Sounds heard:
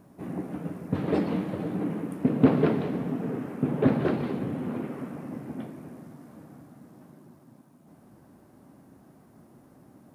fireworks, explosion